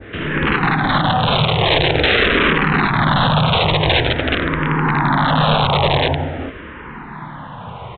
Boxing gym sounds: Speedbag, heavy bags, punching mitts, sparring, round timer bells, traffic passing open garage-bay doors. Recorded with a Zoom at a traditional boxing gym. Zoom recorder.